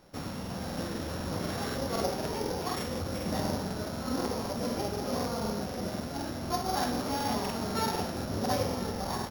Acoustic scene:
restaurant